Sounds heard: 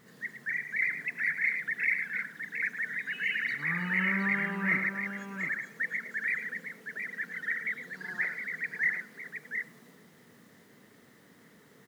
livestock and farm animals and working animals, animal